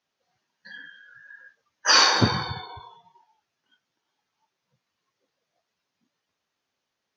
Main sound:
sigh